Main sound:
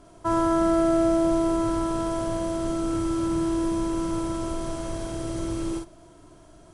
piano